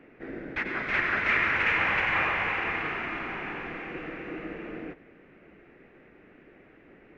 These amazing space FX thunderclap sounds were created in Ableton Live, using a signal chain involving a feedback loop.
The original sound was me clapping my hands or snapping my fingers.
The was captured by a cheap webmic, passed through a noise gate and fed into Destructonoid (a VST audio triggered synth by RunBeerRun), then the signal goes through ComputerProg (a sequenced gate VST by RunBeerRun) a flanger and a delay echo then to the sound output.
A feedback loop picks the signal up after the delay mentioned above, adds a second 100% wet delay at 4/120, feeds into DtBlkFX (set to some pitch shifting effect), then there is a gain boost and the signal is fed back to the audio input of Destructonoid.
Wonza !